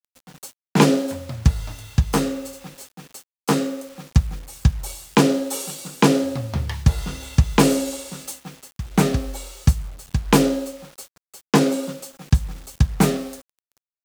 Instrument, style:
drum kit, rock